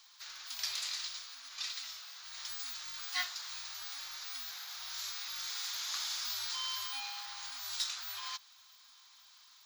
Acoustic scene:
bus